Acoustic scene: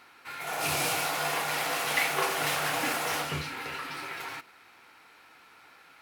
restroom